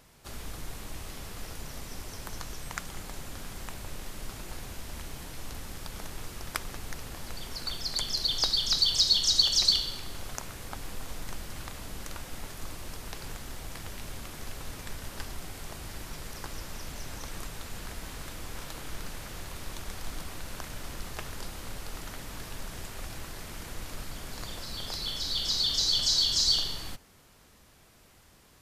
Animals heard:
Blackburnian Warbler, Golden-crowned Kinglet, Ovenbird